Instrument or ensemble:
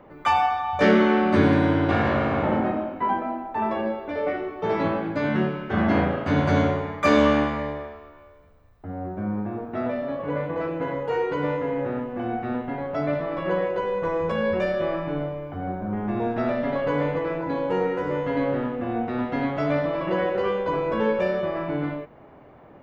solo piano